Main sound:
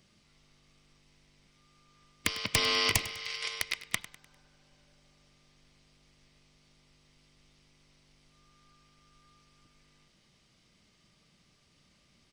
guitar